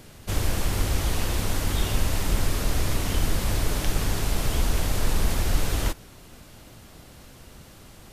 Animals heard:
Red-eyed Vireo